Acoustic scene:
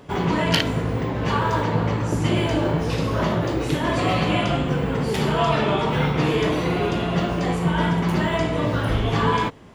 cafe